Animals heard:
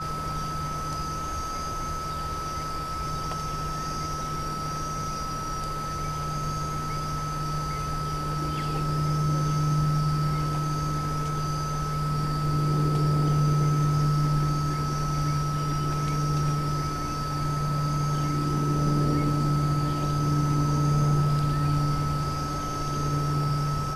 Boat-billed Flycatcher, Gray-headed Chachalaca